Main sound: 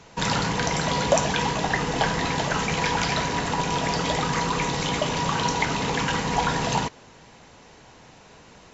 pump